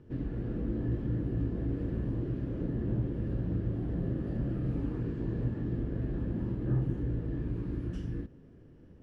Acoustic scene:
elevator